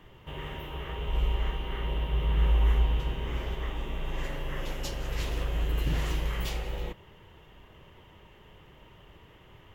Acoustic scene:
elevator